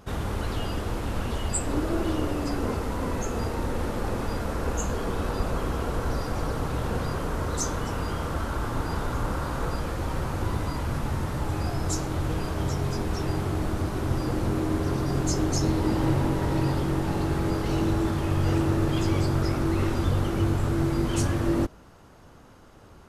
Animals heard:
Rufous-capped Warbler